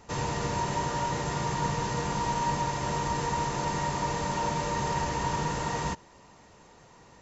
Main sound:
pump